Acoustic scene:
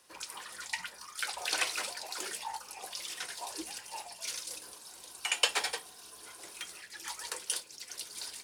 kitchen